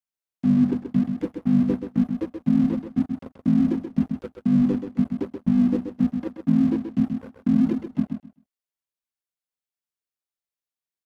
Reggae rasta Roots